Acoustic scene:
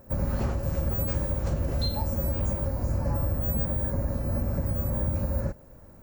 bus